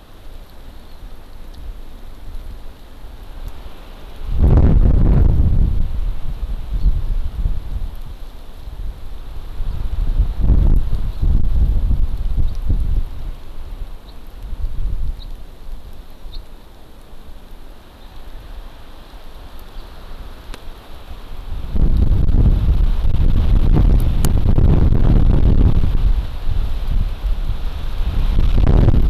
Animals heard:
Hawaii Amakihi, House Finch